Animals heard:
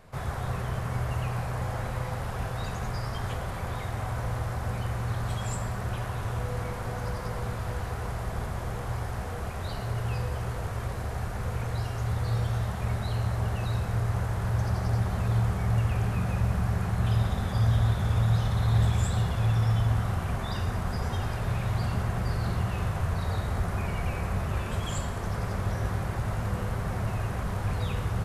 Baltimore Oriole, Common Grackle, Hairy Woodpecker